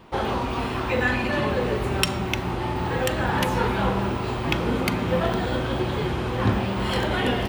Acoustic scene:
restaurant